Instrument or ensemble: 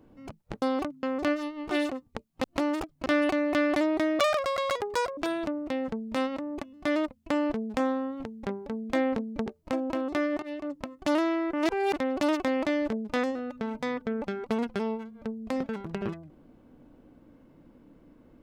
acoustic guitar